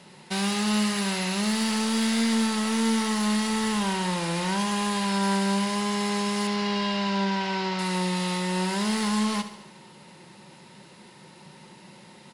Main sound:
chainsaw